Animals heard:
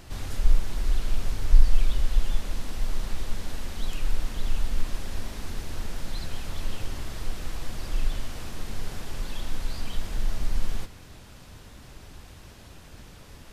Red-eyed Vireo